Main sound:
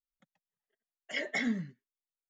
cough